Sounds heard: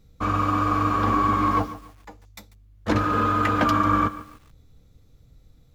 coffee machine